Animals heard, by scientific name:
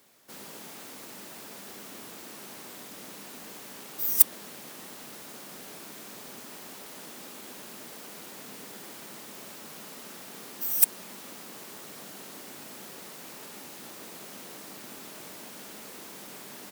Poecilimon pseudornatus